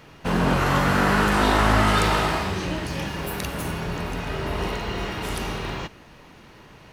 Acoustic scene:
restaurant